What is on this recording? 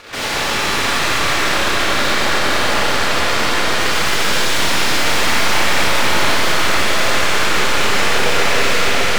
some relaxing fountain sounds
Fountain, water, outside